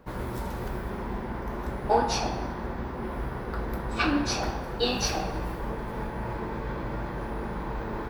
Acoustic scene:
elevator